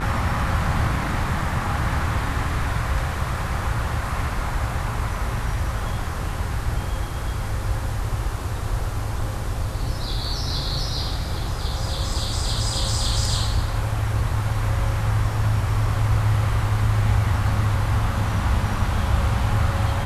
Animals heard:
Common Yellowthroat, Ovenbird, Song Sparrow